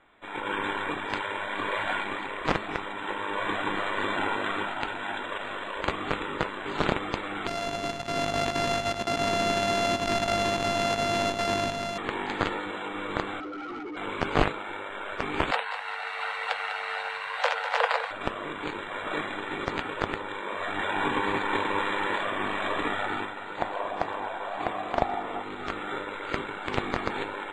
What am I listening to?
A loop of static noises recorded on the AM band.